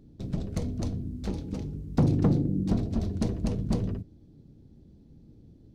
Drums, special design, are tested.Basics.
drum, small, study